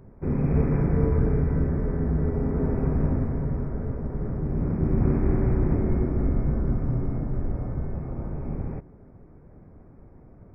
deep under
Weird underground noises. Creepy atmosphere.
mine, echo, scary, creepy, cave, weird, factory, forge, ghostly, cavern, hell